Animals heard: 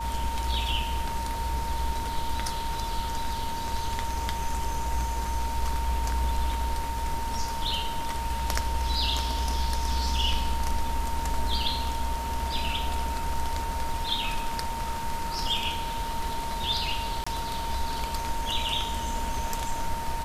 Black-and-white Warbler, Ovenbird, Red-eyed Vireo